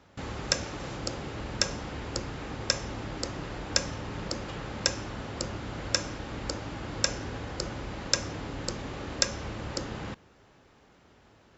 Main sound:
valve